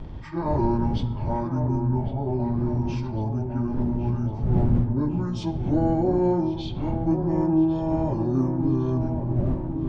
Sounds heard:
female singing, singing, human voice